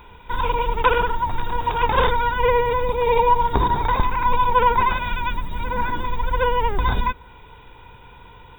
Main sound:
mosquito